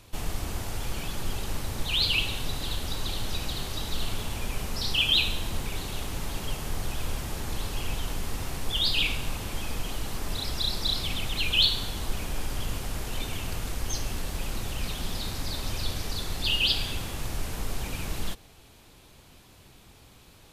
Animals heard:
Mourning Warbler, Ovenbird, Red-eyed Vireo